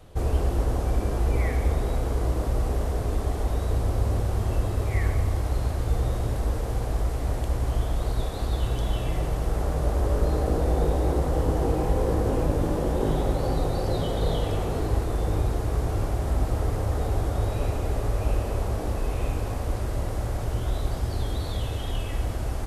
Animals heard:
Veery